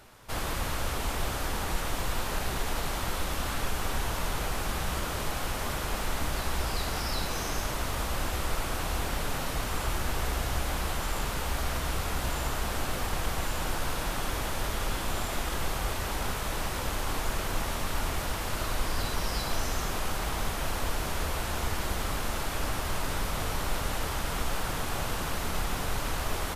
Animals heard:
Black-throated Blue Warbler, Brown Creeper